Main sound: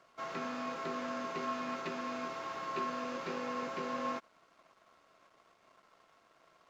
slide rail